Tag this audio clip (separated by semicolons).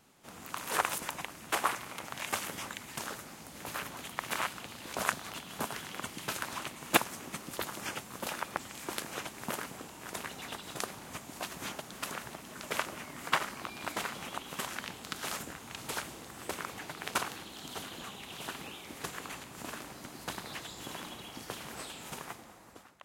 birds; walking; forrest; path